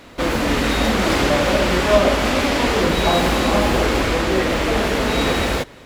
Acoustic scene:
subway station